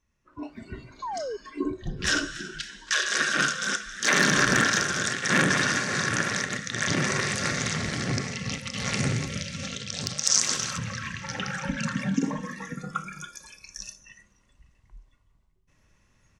Kitchen-Sink-Drain-8
This is a stereo recording of me draining my kitchen sink. It was recorded with my Rockband USB Stereo Microphone. It was edited and perfected in Goldwave v5.55. The ending is intense in this audio clip! I filled my sink about half full (it is a double, stainless steel sink), and I pulled the stopper from the sink, and about 5-10 seconds later, a vortex showed up, and there was some pretty good action going on! Loud and proud...just the way I like it! Enjoy!
sink, glub, plughole